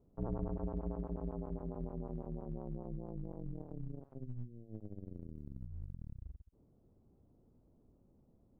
A sound made with the Goldwave Expression Evaluator to resemble a failing power generator.